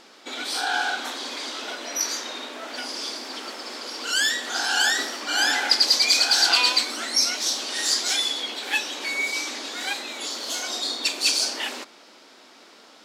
saz birds2
A large number of birds calling, including Pied Crow, White-necked Raven, cranes, grackles, lorikeets, and some close-up calls from a Hill Myna.
tropical, zoo, jungle, myna, birds, aviary, rainforest